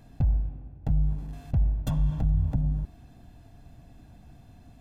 Irridesen drums
ambient, glitch, idm, irene, irried, jeffrey, spaces